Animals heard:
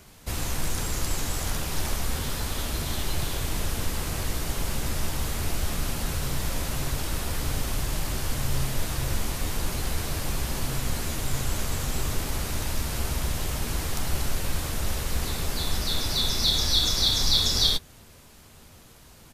Blackburnian Warbler, Ovenbird